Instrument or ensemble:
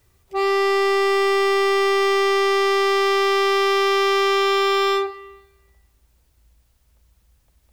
accordion